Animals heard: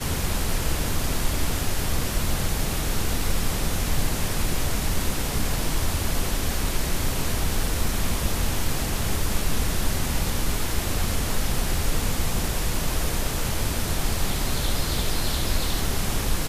Ovenbird